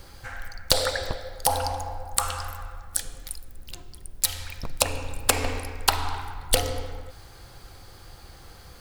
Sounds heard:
water, splash and splatter, liquid